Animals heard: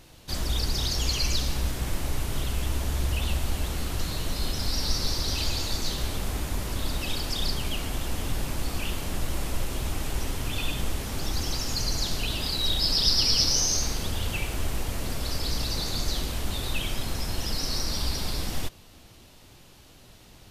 Black-throated Blue Warbler, Chestnut-sided Warbler, Mourning Warbler, Red-eyed Vireo, Yellow-rumped Warbler